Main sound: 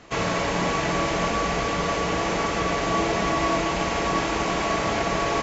fan